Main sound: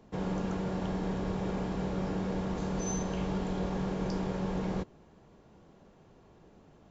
pump